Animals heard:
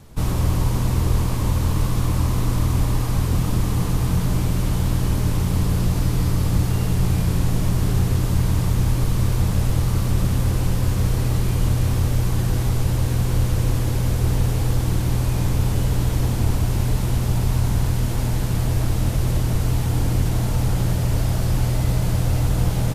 Hermit Thrush, Yellow-rumped Warbler